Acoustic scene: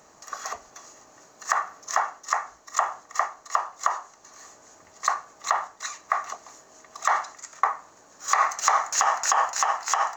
kitchen